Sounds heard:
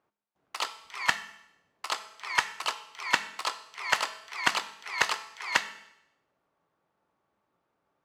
camera, mechanisms